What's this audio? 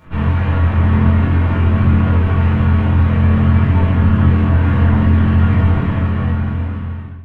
Unidentified signal (any radio operator in the room?)
unidentified, electronic, dxing, shortwave, radio, static, noise